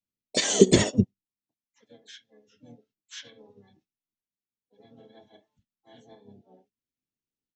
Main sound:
cough